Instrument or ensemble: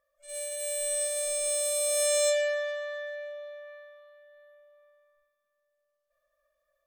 psaltery